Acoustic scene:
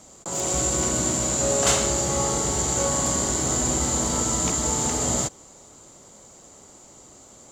cafe